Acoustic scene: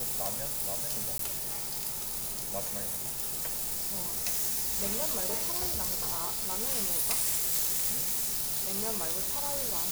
restaurant